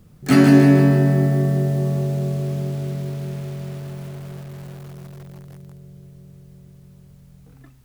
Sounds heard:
acoustic guitar, strum, guitar, plucked string instrument, musical instrument, music